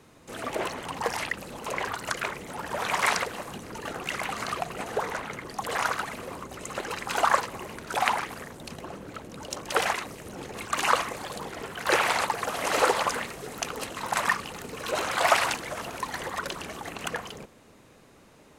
20090826.lake.waves.02
Small waves splash (less softly) in a front-glacier lake (with an impossible name, but see Geotag) in South East Iceland. Shure WL183, FEL preamp, Edirol R09 recorder
waves, water, nature, iceland, field-recording, lake